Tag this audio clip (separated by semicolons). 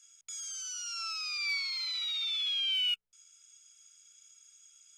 gameboy; nintendo; sega